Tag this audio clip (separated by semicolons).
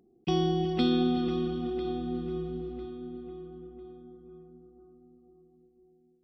ambient; chord; guitar